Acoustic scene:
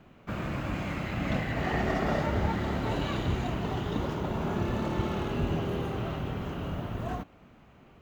residential area